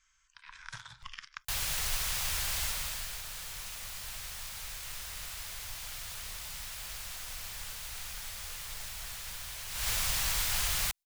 note: these samples maybe useful for horror media.
smiles to weebrian for the inspiration, the salads on me (literally)
(if this sound isn't what you're after, try another from the series)
effects, horror-effects, neck, horror, break, squelch, fx, arm, horror-fx, bones, torso, limbs, flesh, leg